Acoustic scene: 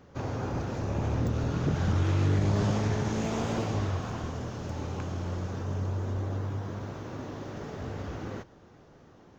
street